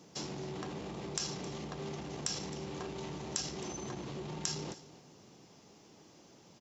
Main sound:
valve